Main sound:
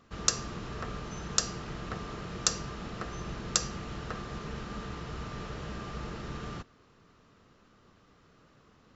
valve